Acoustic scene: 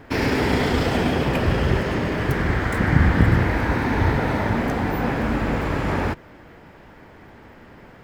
street